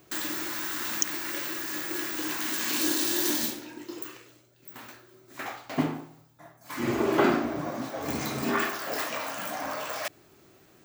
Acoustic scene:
restroom